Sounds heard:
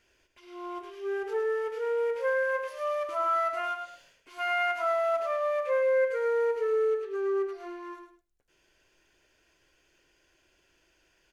wind instrument and woodwind instrument, musical instrument, music